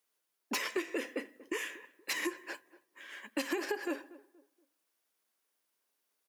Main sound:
laughter